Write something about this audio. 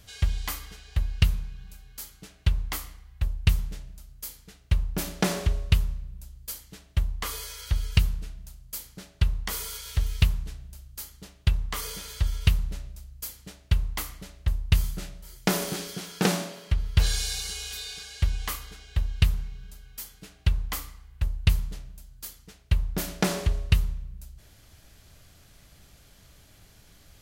Song5 DRUMS Do 3:4 80bpms
80, beat, blues, bpm, Chord, Do, Drums, HearHear, loop, rythm